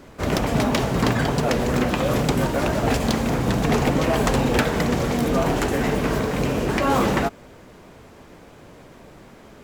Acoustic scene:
subway station